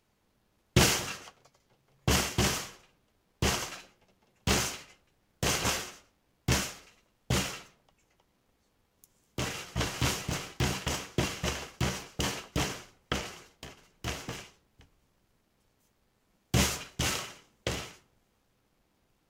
Raw recording of aluminum cans being thrown at a tin heating duct. Mostly high-band sounds. Some occasional banging on a plastic bucket for bass.
crash, collapse, steel, can, 252basics, bang, fall